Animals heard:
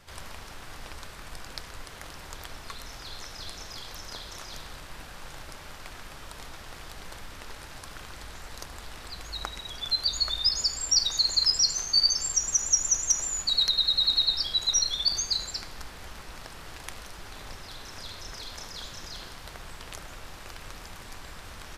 Ovenbird, Winter Wren